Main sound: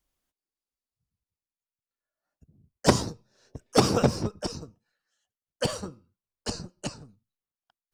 cough